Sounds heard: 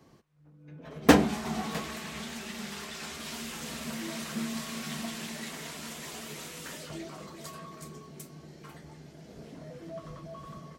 phone ringing, running water, toilet flushing